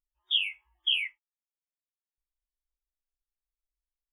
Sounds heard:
bird, wild animals, animal